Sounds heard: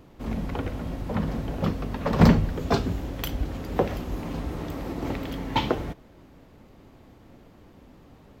footsteps, wardrobe drawer open close